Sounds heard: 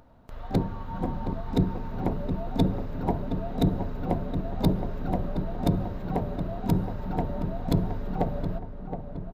car, motor vehicle (road), vehicle